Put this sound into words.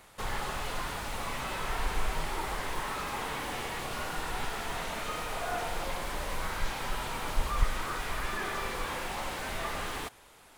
Amb - Pluja i nens
This is a recording of a rainy day, and a lot of children shouting at the distance.
child, rain, shouts, storm